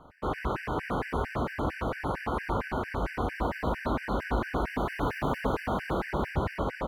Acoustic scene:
street